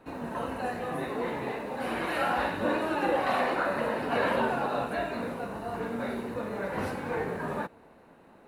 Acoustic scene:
cafe